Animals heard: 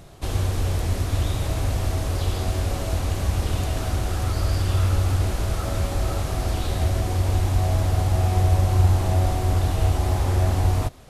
Red-eyed Vireo